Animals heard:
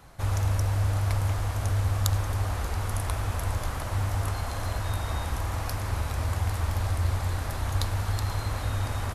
Black-capped Chickadee